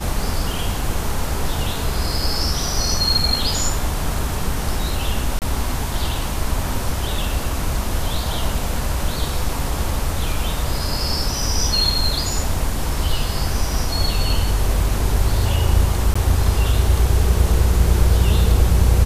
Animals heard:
Black-throated Green Warbler, Red-eyed Vireo